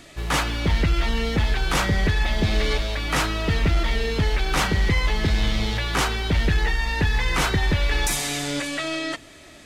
I used this music track for an experimental animation. This song rocks hard with a very electric tone. Very fast paced and in your face. Great for cinematic use! Created in FL Studio
acid-rock, band, dance, electric, guitar, hip-hop, metal, music, rock, rock-band, surprise, suspense, suspenseful